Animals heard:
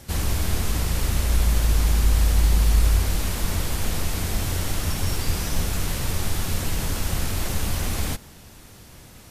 Black-throated Green Warbler